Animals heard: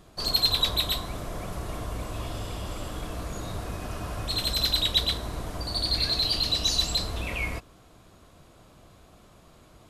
Gray Catbird, Red-winged Blackbird